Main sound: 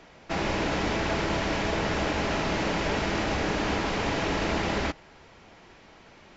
fan